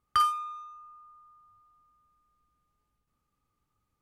Sample pack of an Indonesian toy gamelan metallophone recorded with Zoom H1.